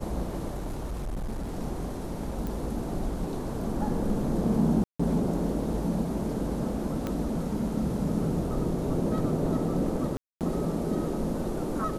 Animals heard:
Canada Goose